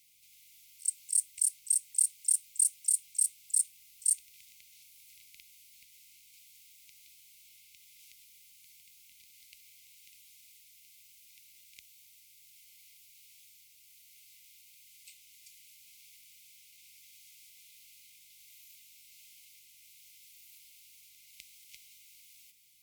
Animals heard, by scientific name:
Pholidoptera macedonica